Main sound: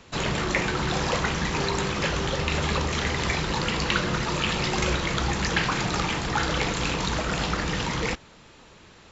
pump